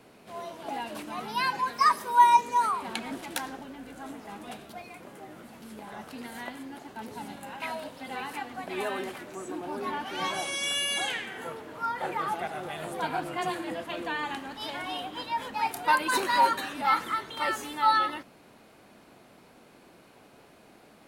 Recording a small playground with children and their parents in an autumn afternoon in Gandia Spain